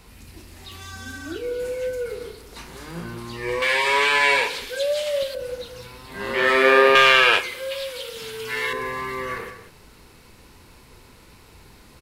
Cow Moos Taiwan Farm 171206
This is recorded inside a milking barn in Hualian, Taiwan, using a ZOOM H2N. The milking hours were not up, so the cows were very excited seeing us entering.
cows-excited, Farm, milking-barn, Taiwan, ZOOM-H2N